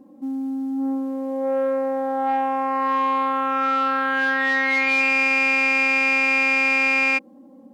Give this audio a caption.
Long Sustain/LFO
C1 recorded with a Korg Monotron for a unique synth sound.
Recorded through a Yamaha MG124cx to an Mbox.
Ableton Live
korg, Monotron, sfx, sound